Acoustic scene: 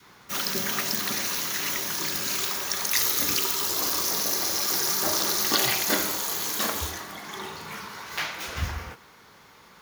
restroom